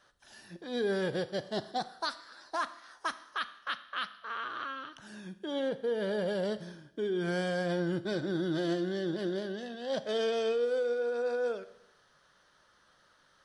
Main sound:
laughter